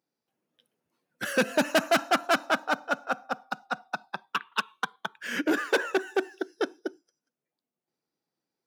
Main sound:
laughter